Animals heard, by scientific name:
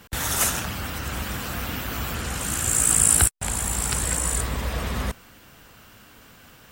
Tettigonia cantans